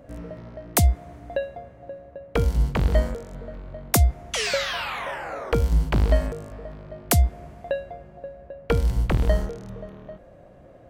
loop no4
Loop with a lot of reverb. cheers :)
delay, electronic, loop, melody, reverb, synth, synthesizer, wavetable